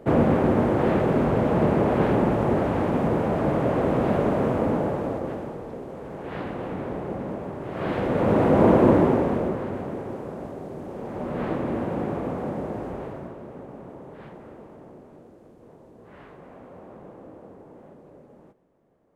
In the first part of the recording you hear the boiling, glowing lava in the crater, followed by a (small) eruption that made me jump in fear